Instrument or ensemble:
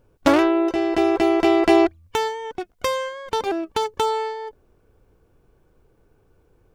acoustic guitar